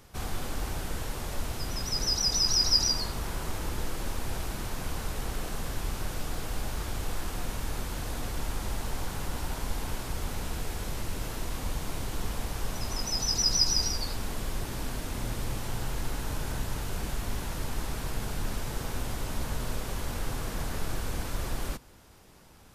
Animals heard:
Yellow-rumped Warbler